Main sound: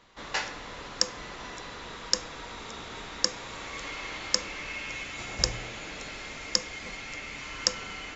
valve